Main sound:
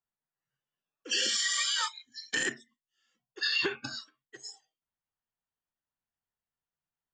cough